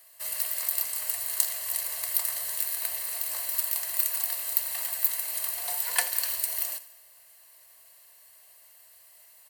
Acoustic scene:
kitchen